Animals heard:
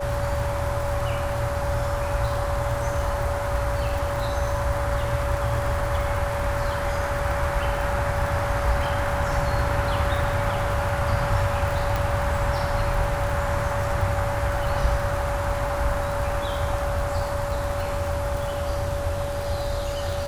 Gray Catbird, Ovenbird